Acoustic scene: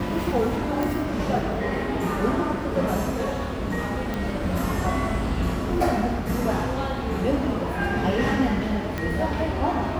cafe